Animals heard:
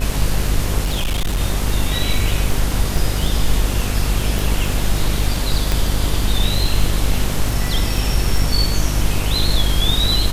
Black-throated Green Warbler, Eastern Wood pewee, Red-eyed Vireo, Wood Thrush